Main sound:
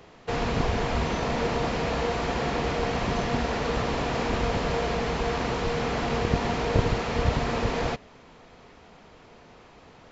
fan